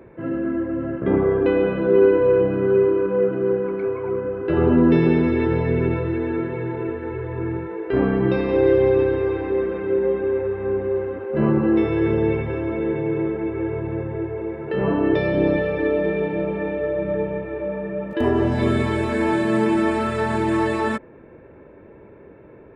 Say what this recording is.
Decay - Depressive melodic ambiant
Piano Cellos and guitar.
ambiant, atmospheric, background, cello, cinematic, dramatic, film, guitar, movie, orchestral, piano, reverb